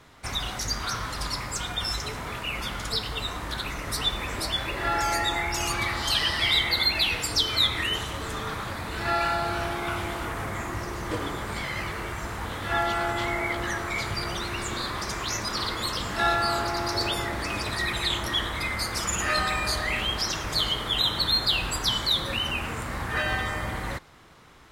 Old City Ambience, with common wood pigeon and blackbirds as well as several other birds. Some distant traffic and other human activity. Bells start ringing half-way through.
Recorded with a Marantz and two DPA 4061s on the ground with a couple of metres between them. Wide stereoimage!
field-recording, birds, background, ambiance, atmosphere, City, distant, atmos, nature, wide, soundscape, outdoor, DPA, wood, Old, stereo, 4061, background-sound, ambience, cars, atmo, common, Marantz, pigeon, ambient, wild